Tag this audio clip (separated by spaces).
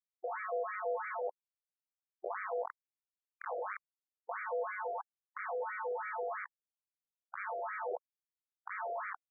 singing-bowl percussion scale relaxation pentatonic meditation antique relaxing meditative himalayan brass